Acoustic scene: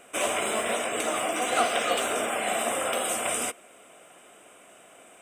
subway station